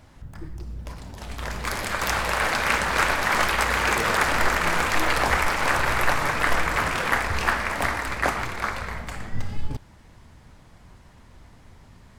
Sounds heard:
applause, crowd, human group actions